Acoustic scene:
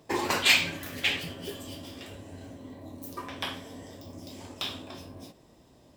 restroom